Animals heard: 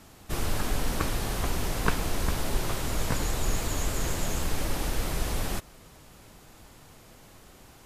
Black-and-white Warbler